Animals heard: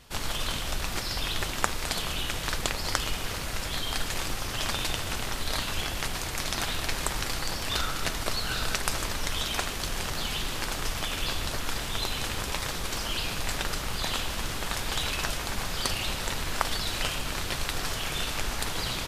American Crow, Red-eyed Vireo